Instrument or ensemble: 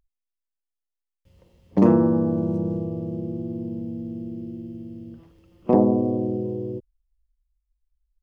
electric guitar